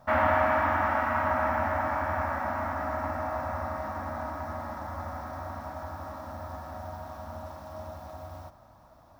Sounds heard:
gong, percussion, musical instrument, music